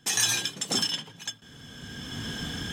22c. rattling cups
the rattling of coffee cups
bar, coffee, espresso, machine